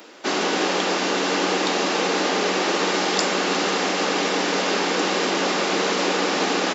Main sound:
pump